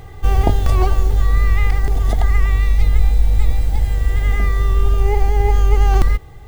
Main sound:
mosquito